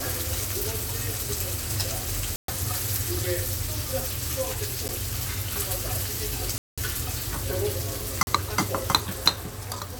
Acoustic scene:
restaurant